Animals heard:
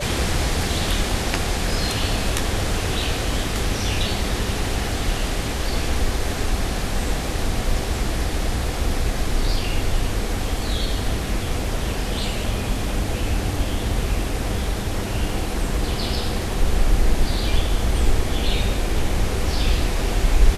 Red-eyed Vireo